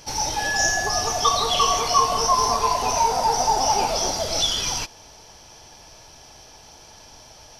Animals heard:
Black-billed Thrush, Buff-throated Saltator, Thrush-like Wren